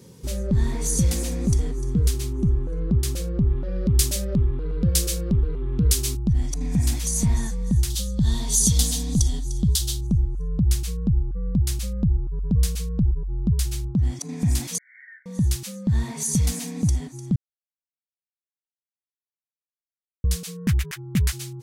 CHUCKING IT DOWN
This is part of the Electro Experimental. Peace and tranquillity with a lovely vocal (mild or Chilled TECHNO-HOUSE;).
and PSYCLE - recorded and developed October 2016. I hope you enjoy.